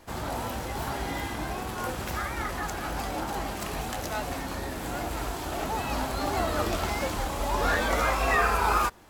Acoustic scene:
park